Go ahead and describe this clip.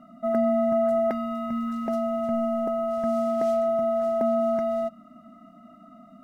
singing-bowl-beat
A singing bowl hit repeatedly with the leather part of the mallet.
harmonic, thalamus-lab, tibetan, tibetan-bowl